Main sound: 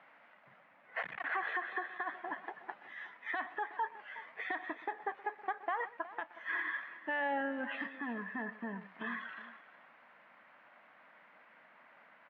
laughter